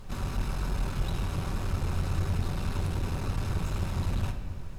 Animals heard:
Black-capped Chickadee, Red-eyed Vireo